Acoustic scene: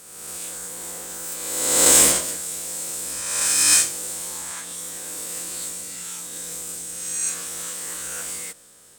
kitchen